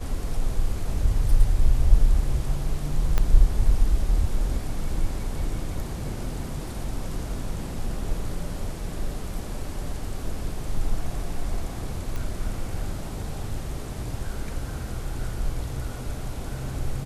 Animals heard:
American Crow